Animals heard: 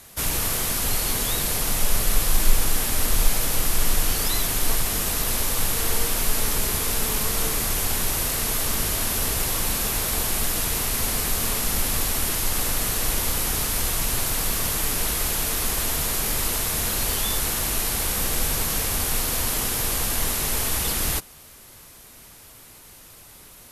Hawaii Amakihi